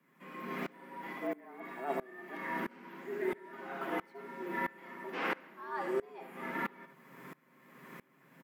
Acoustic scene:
restaurant